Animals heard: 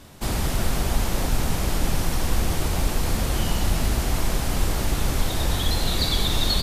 Winter Wren